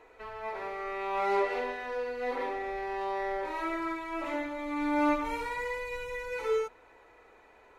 Violin in the hotel
Recording of a Violin